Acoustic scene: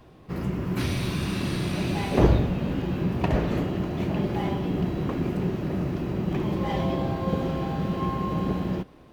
subway